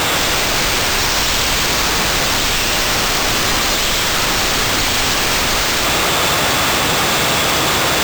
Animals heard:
Black-throated Green Warbler, Red-eyed Vireo